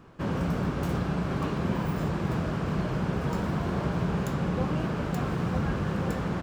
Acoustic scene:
subway